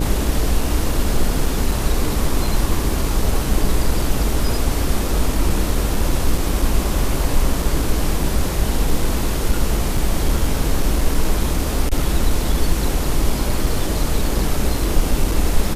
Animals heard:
Winter Wren